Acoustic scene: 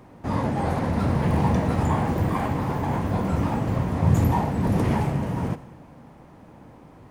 bus